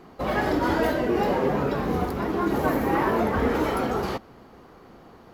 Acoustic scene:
restaurant